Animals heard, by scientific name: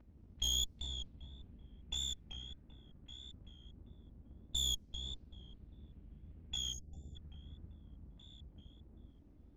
Oecanthus pellucens